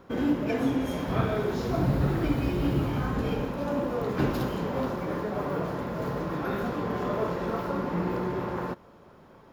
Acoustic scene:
subway station